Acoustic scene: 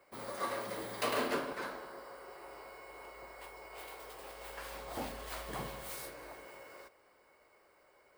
elevator